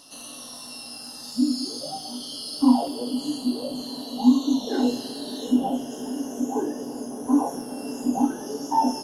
ovary whales on lcd
this drug induced alien female whale love song is again created by pitch shifting and using convolution with my friend mark murray's samples
convolute, nature, processed, space, under-water, weird, whales